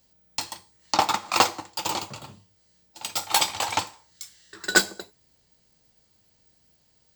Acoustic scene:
kitchen